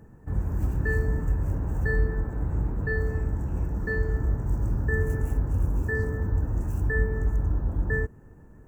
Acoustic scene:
car